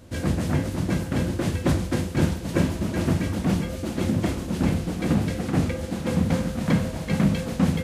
Street parade of a Maracatú group of about 100 musicians, singing, dancing and drumming during the Bad Wildungen(Germany)Samba Festival in the ending summer of 2013. The rhythm is originated from the Cities of Recife and Olinda, state of Pernambuco in the north-eastern region of Brazil. It was developed by african slaves as a mixture of portuguese court life style, shown by wearing upper class clothing of the 18th century, dancing and playing the drums in an african style. Zoom H4n